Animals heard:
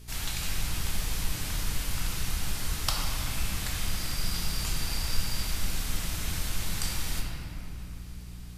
Dark-eyed Junco, Swainson's Thrush